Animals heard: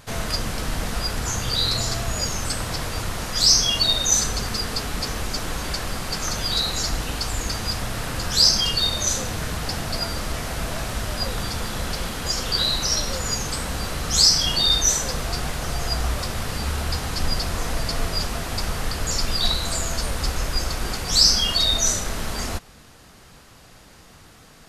Orange-billed Nightingale-Thrush